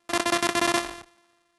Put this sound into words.
Our editor Joe Beuerlein created this gun burst. This is the interleaved (5.0) version.
fi, science, sci